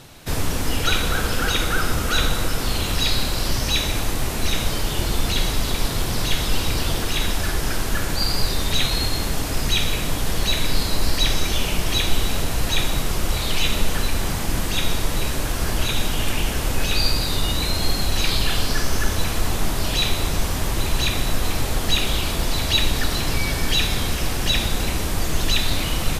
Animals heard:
American Crow, American Robin, Black-throated Blue Warbler, Eastern Wood pewee, Hermit Thrush, Ovenbird